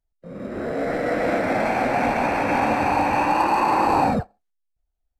Generic roar
Inspired by the Monster Hunter videogame franchise. Made these sounds in Ableton Live 9. I want to get into sound design for film and games so any feedback would be appreciated.